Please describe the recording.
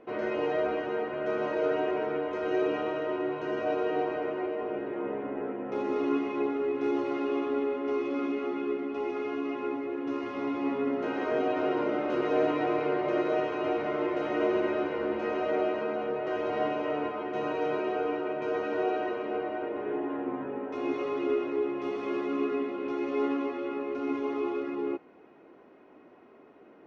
horror music for space film its like Alien by kris klavenes
did this on keyboard on ableton hope u like it :D
terror, dramatic, horror, film, scary, freaky